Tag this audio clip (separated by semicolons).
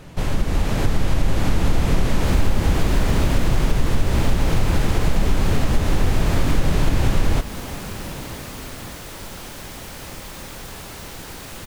velvet-noise; red-noise